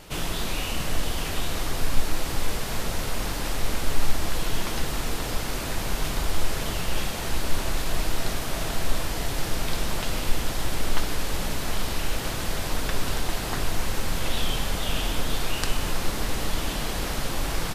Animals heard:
Ovenbird, Red-eyed Vireo, Scarlet Tanager